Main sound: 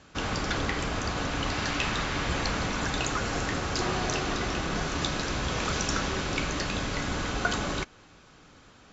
pump